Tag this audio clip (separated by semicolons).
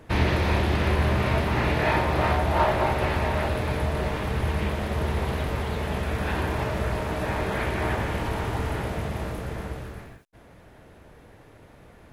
bell; depart; stereo; train